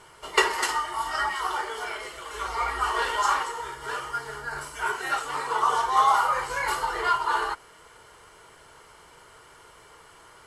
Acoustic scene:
crowded indoor